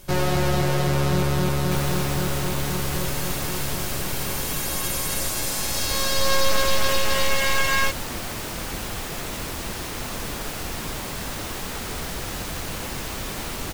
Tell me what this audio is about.
Ratatech Dark Noise tested with a VST delay. Just some tests playing with the VCO, LFO and filter
analog-synthesizer, delay, noise